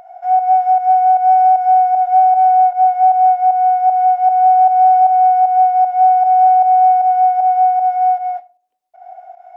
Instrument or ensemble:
ocarina